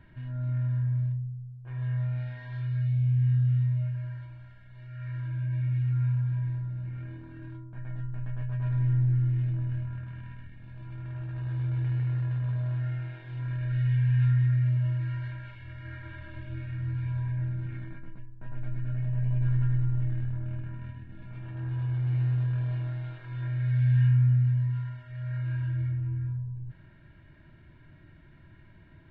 Rugoso LA 3
bohemia glass glasses wine flute violin jangle tinkle clank cling clang clink chink ring
bohemia, chink, clang, clank, cling, clink, flute, glass, glasses, jangle, ring, tinkle, violin, wine